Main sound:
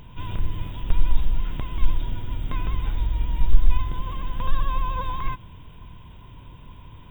mosquito